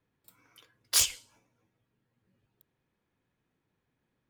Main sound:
sneeze